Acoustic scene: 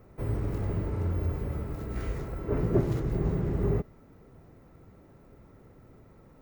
bus